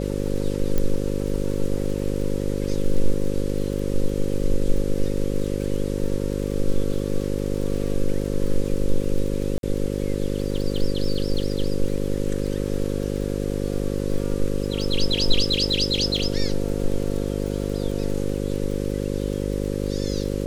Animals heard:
Hawaii Amakihi